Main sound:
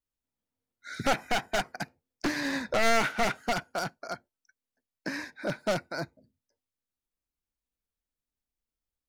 laughter